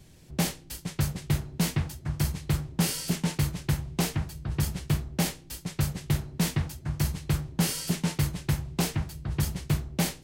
Real drums loop 100 BPM (i recorded it)
drum, drums